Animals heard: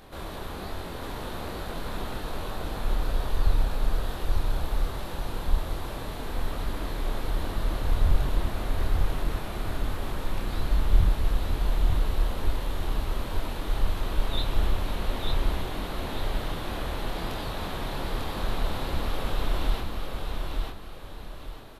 Hawaii Amakihi